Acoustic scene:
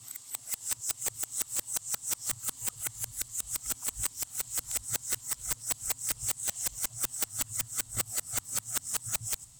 kitchen